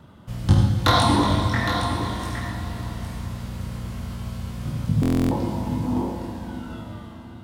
Sampled sound of water dripping in a bucket
night, dripping, dark, water